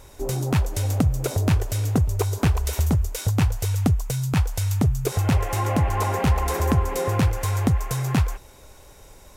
trippy bgloop
A trippy ambient background stereo loop
loop, trippy, background, beat, ambient